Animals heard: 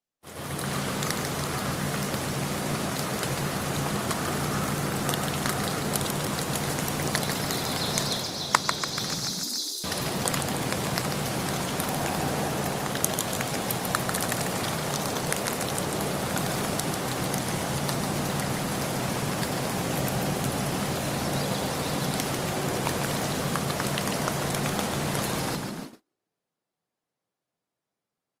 Ovenbird